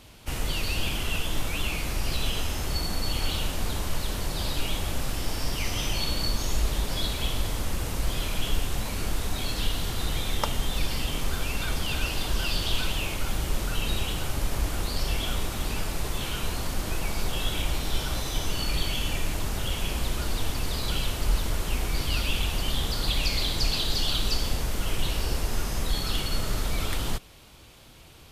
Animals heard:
American Crow, Black-throated Green Warbler, Eastern Wood pewee, Ovenbird, Red-eyed Vireo, Scarlet Tanager, Veery